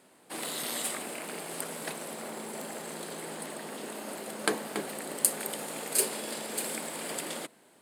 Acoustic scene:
residential area